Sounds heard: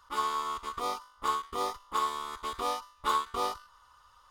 harmonica, musical instrument, music